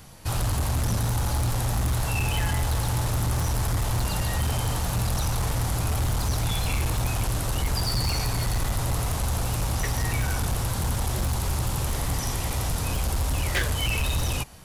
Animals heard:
American Goldfinch, Eastern Kingbird, Red-winged Blackbird, Wood Thrush